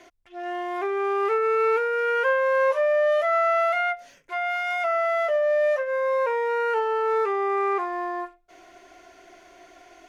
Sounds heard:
wind instrument and woodwind instrument, musical instrument, music